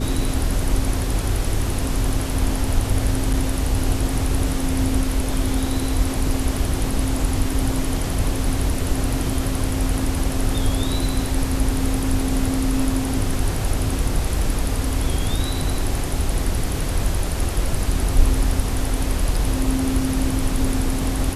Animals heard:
Eastern Wood-Pewee